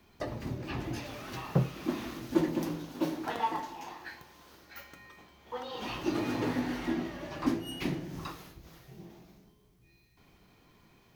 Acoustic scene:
elevator